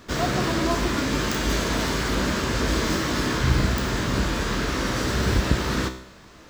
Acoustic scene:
street